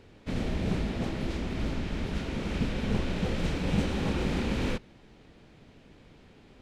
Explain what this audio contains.
Railway platform Frankfurt station pt1
Thats what a call a pretty good railwaystation athmos! Frankfurt mainstation, waiting on a platform. Love it! Primo EM172 mics into Sony PCM-D50.
field-recording, frankfurt, railway, station